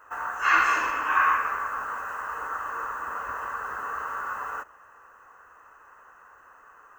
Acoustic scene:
elevator